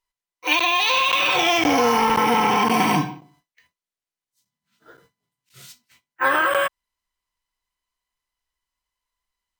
Dinosaur sounds
beast, dragon, groan, growl, horror, monster, scary, screaming, tyrex, zombie